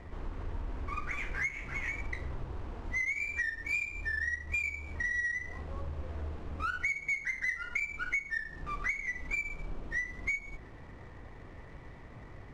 My spouse got this recording for me for one of my projects. We were at our noisy downtown Boston apartment, so there is a lot of reverb and outside noise. Dug makes a variety of noises pretty consistently during this 6 minute recording, but he is more tame and reserved than other cockatiels I've met (luckily for our sanity!).